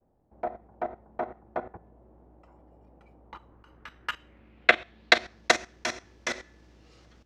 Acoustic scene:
kitchen